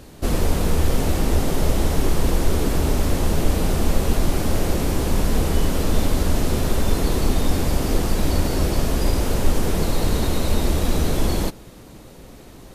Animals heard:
Hermit Thrush, Winter Wren